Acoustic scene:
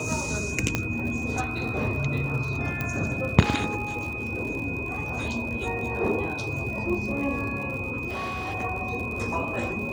cafe